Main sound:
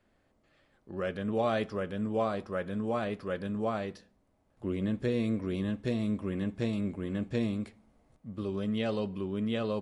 speech